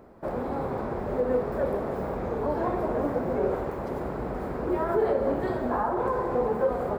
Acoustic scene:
subway station